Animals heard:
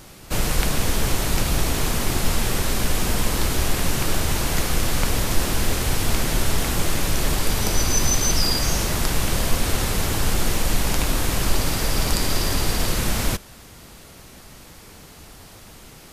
Black-throated Green Warbler, Dark-eyed Junco